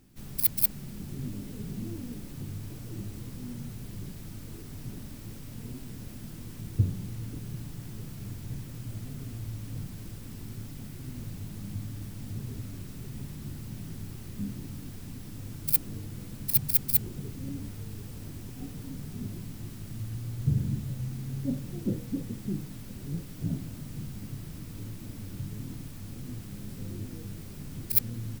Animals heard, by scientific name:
Tessellana tessellata